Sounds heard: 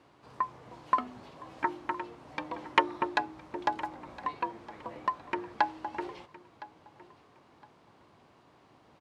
wind chime, chime, bell